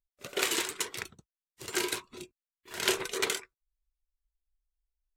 Kitchen Cutlery Tub
Wooden/Plastic/Metal utensils being shaken in a metal tub.